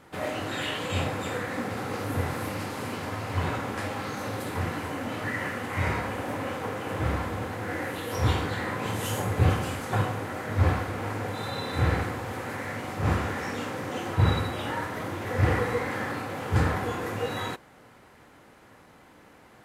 agonda:carnivalist passing out my house
field recording from Agonda